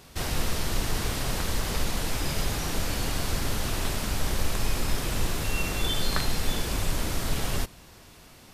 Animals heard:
Black-throated Green Warbler, Hermit Thrush